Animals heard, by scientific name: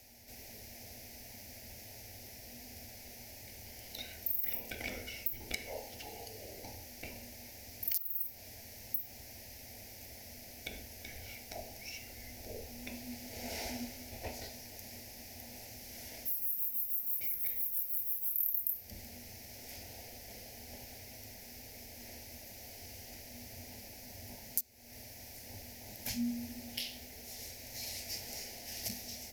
Poecilimon zwicki